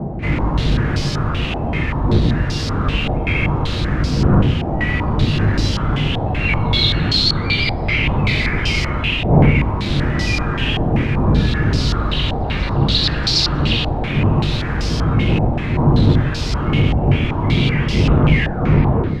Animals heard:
Ovenbird, Rose-breasted Grosbeak, Wood Thrush, Yellow-rumped Warbler